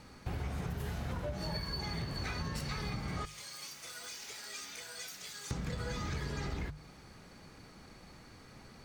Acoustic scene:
street